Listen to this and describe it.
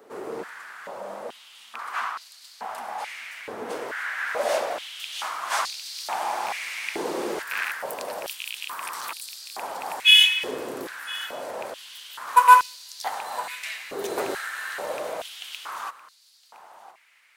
Zone B 150325 MARCY
mix street marcy station II
mix, nec, marcy, street